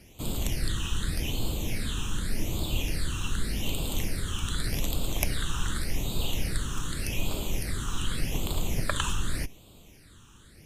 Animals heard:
American Robin, Red-eyed Vireo